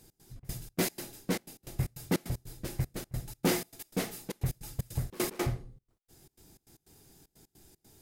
supra beat straight hiphop
A few bars of drums, hip hop style, with snare and semi-open hihat. Ludwig Supraphonic used.
Ludwig, Supraphonic, beat, drum, hip, hop